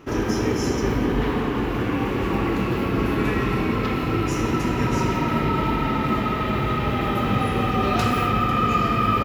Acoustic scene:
subway station